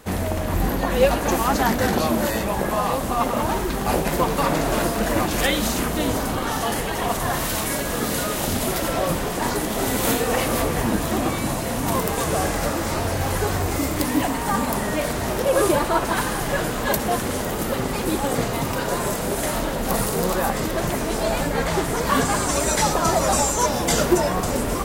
0173 Myeong-dong to metro
People in a busy street. Talking Korean. Music in the background. Getting in the subway metro.
20120212
field-recording, korea, korean, metro, seoul, street, voice